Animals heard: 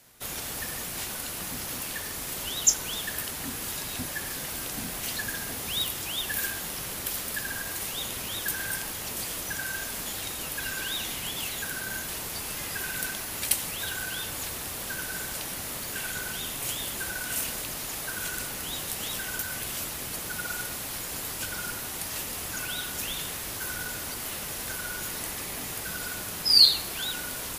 Mocking Cliff-Chat, Red-backed Scrub-Robin